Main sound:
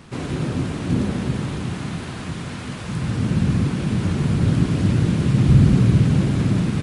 thunder